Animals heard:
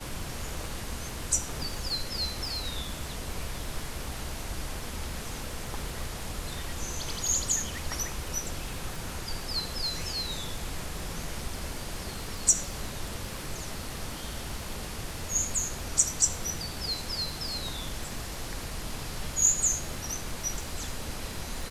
House Wren, Rufous-capped Warbler, Rufous-collared Sparrow, Rufous-tailed Hummingbird